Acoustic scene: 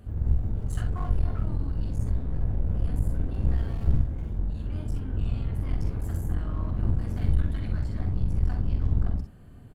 car